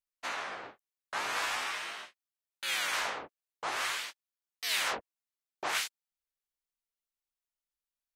Heavily processed own voice sample that resembles some kind of increase/decrease effects or short laser energy beams.
Edited with Audacity.
Plaintext:
HTML: